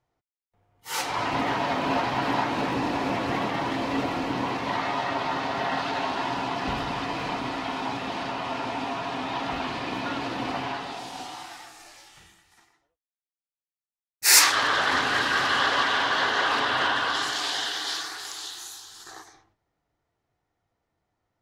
water gurgle from air release compressor dive tank or urinal flush
from, flush, water, or, tank, dive, gurgle, compressor, release, urinal, air